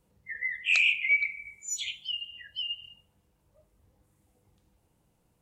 A bird sing in the night
bird, birds, birdsong